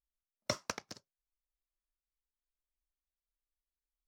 An earbud canister drop on a cardboard laid on the floor.